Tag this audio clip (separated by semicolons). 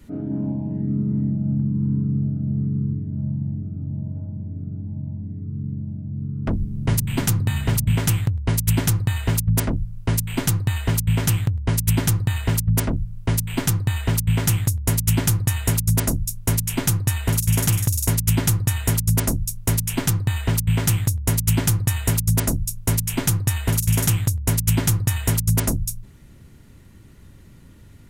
150; bass; beat; drum; loop; sample